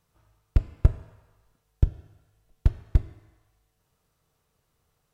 Guitar Kick
Kicking on beat 1, 2+ and 3 with my right hand holding all strings on mute with a touch of reverb.
115bpm
EMG-S, EMG, Strings, Elixir, Acvtive, 115bpm, Electric, EMG-89, Guitar, Scalloped, Washburn, Pickups